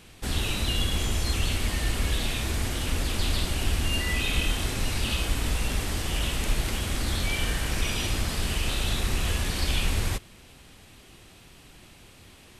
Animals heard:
Red-eyed Vireo, Wood Thrush